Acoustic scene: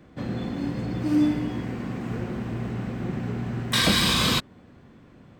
subway